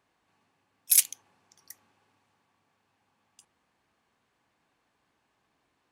Coin sound made with the metal caps from champagne bottles.